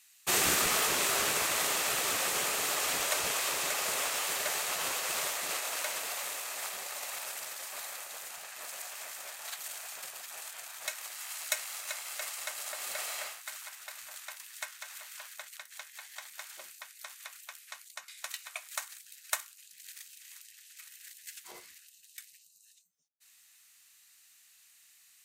Intense Sizzling 3
The sound of water being poured onto a pre-heated frying pan, creating a intense sizzling noise.
Recorded using the Zoom H6 XY module.
boiling, bubbling, burning, fizzing, heat, hissing, hot, liquid, sizzling, water